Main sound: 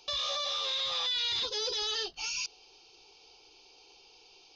sneeze